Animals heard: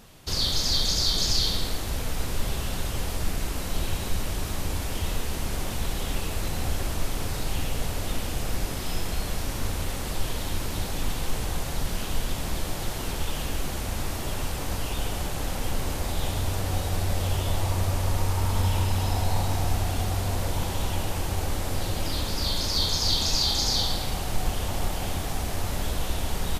Black-throated Green Warbler, Ovenbird, Red-eyed Vireo